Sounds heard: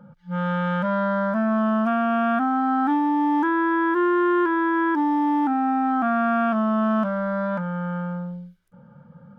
wind instrument and woodwind instrument, musical instrument, music